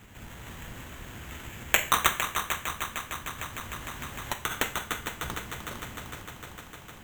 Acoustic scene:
kitchen